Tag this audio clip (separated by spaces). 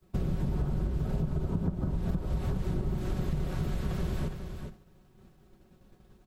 boom crackle crackling field-recording lightning nature storm thunder thunderstorm weather